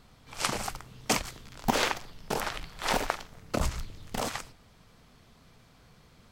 steps on sandy ground 360
Im walking arround my Zoom H2 (4Ch Surround) on a sandy surface.
sandy, surround, 360, walking